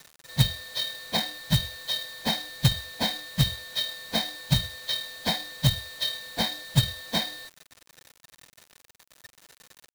A drum pattern in 11/8 time. Decided to make an entire pack up.
08, 11, 11-08, 11-8, 8, drum, full, kit, pattern